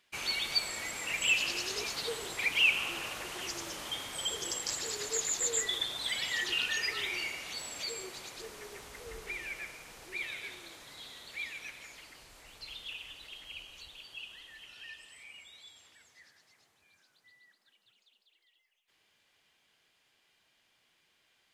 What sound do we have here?
muchty birds1
The Sound of birdsong recorded in woodland near Auchtermuchty, Fife, Scotland.
Recorded on a Sharp MD-SR40H mini disc with a Audio Technica ART25 stereo microphone
birds, birdsong, countryside, rural